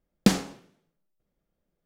BNSE SNARE 003
Various snare drums, both real and sampled, layered and processed in Cool Edit Pro.
drum, processed, sample, snare